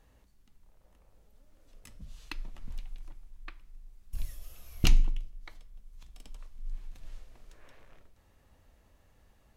Hydraulic, Office Chair
Sound of office chair hydraulic system. Had the idea of using this for Iron Man suit effect and recorded with Shure pg27